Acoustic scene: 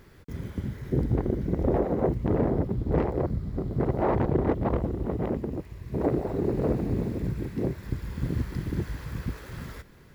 park